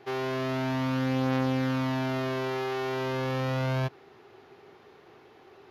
Simple 3Saw C4 Note detuned MONO Sample; created in Milkytracker with the Synthesisfunction in the Sampleeditor, the Instrumentseditor plus one Pattern to execute the C4 Notes. This may be loaded into a Sampler and edited with Envelopes and a Filter etc. to get a complete Sound. Thanks for listening.